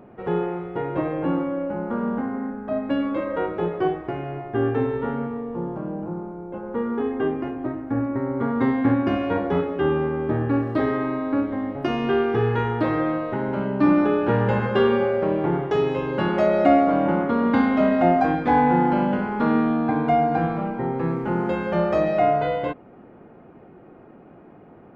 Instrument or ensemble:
solo piano